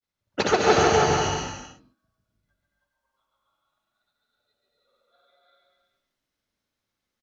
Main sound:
cough